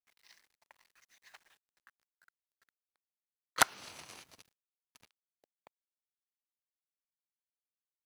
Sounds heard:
fire